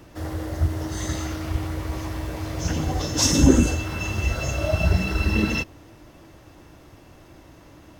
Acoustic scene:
subway